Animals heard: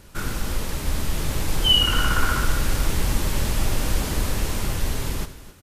Downy Woodpecker, Hermit Thrush